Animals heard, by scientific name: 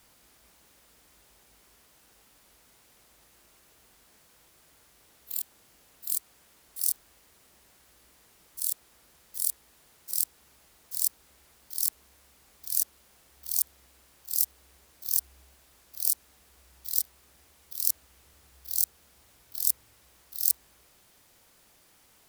Euchorthippus elegantulus